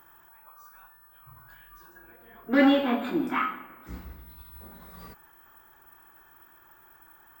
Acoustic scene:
elevator